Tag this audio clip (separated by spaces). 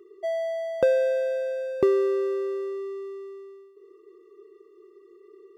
bell chime ding microphone pa ping ring